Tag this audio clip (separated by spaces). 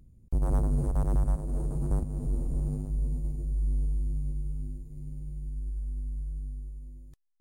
parts remix